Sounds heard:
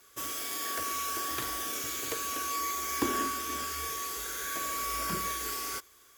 vacuum cleaner